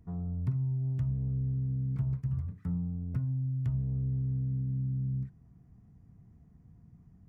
jazz, music, jazzy